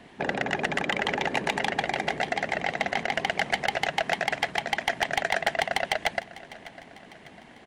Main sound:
clapping